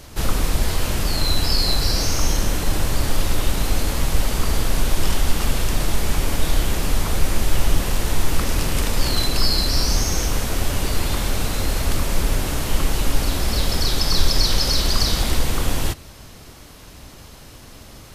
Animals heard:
Black-throated Blue Warbler, Ovenbird